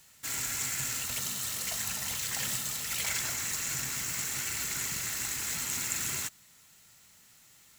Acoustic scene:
kitchen